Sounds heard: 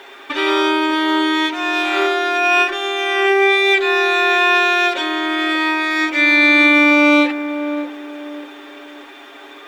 bowed string instrument, musical instrument, music